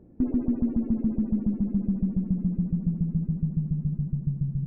used intensively in the final chapter of "Ambienta" soundtrack! i'm proud enough of this sound that I have tried to design and re-produce for along time till obtaining a satisfactory result (i realized the square waveform was the key!!). it's a classic moog sweep you can ear in many many oldschool and contemporary tunes (LCD Soundsystem "Disco Infiltrator"; Luke Vibert "Homewerks"; Beck "Medley of Vultures" ..just to make a few examples). sound was bounced as a long sweep, then sliced as 6 separate perfectly loopable files to fit better mixes of different tempos: first 2 files is pitching up, pt 2 and 3 are pitching down, last 2 files are 2 tails pitching down. Hope you will enjoy and make some good use (if you do, please let me ear ;)